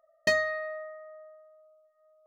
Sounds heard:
acoustic guitar, guitar, plucked string instrument, musical instrument, music